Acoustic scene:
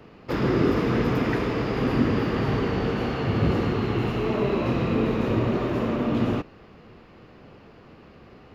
subway station